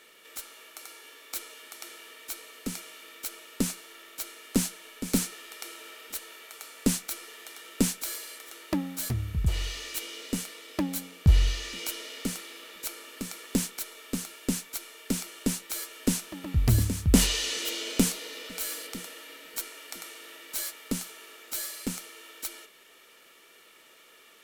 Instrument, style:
drum kit, jazz